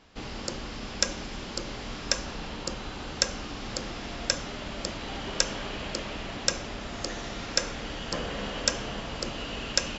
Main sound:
valve